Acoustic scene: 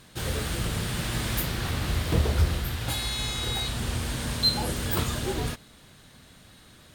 bus